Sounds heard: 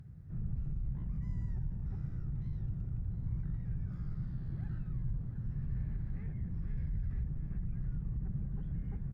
gull and seagull, bird, wild animals, animal